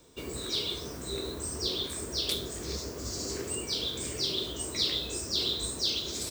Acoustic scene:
park